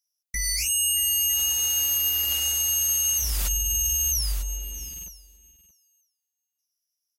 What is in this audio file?
hardcore siren 1
A simple siren effect.
alarm, dub, effect, fx, reverb, scifi, space, synthedit, synthesized